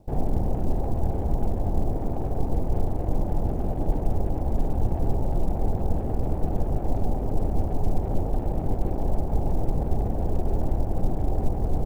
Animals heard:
Black-throated Green Warbler, Hermit Thrush, Red-eyed Vireo